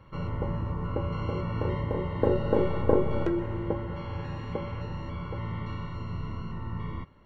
20140221 nektar free daiko improv
Cross-ethnic-electro, Nektar-P6, Blue-synth, FL-Studio, Rob-Papen